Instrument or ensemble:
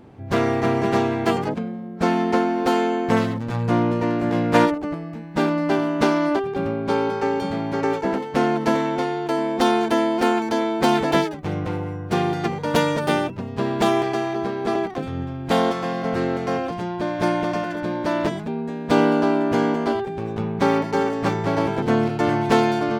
acoustic guitar